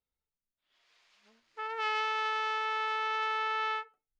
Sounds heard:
trumpet, brass instrument, musical instrument, music